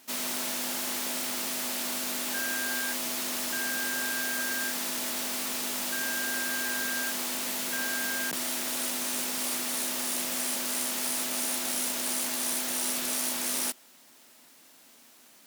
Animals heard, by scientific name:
Chorthippus mollis